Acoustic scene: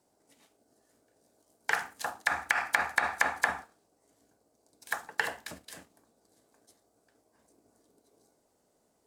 kitchen